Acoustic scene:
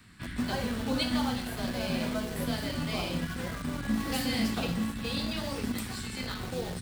cafe